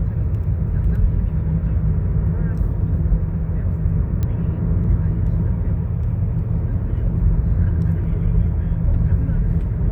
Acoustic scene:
car